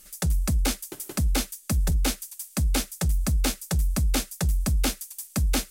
dnb-drums-172-01
172, 172bpm, bpm, dnb, drum, drumnbass, drums